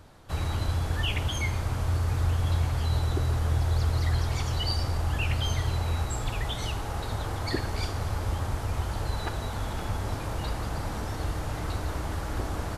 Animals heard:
Black-capped Chickadee, Gray Catbird, Yellow Warbler